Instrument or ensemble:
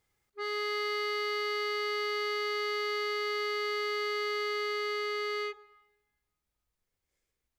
accordion